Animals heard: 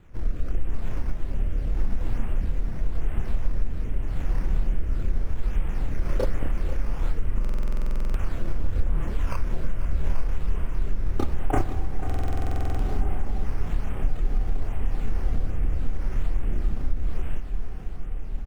Yellow-rumped Warbler